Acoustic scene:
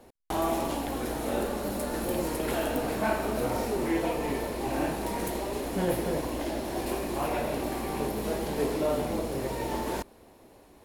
subway station